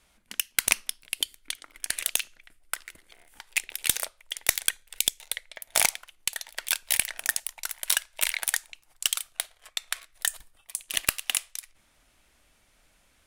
Miked at 3-4" distance.
Crumpling and twisting a metal pop can.